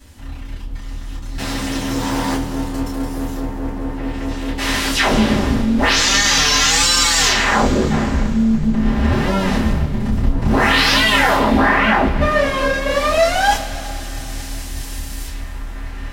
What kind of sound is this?
Cloudlab-200t-V1.2 for Reaktor-6 is a software emulation of the Buchla-200-and-200e-modular-system.
Emulation, 200t, That, 2, Native, Reaktor, Cloudlab, Instruments, Runs, 6, Buchla, V1, Software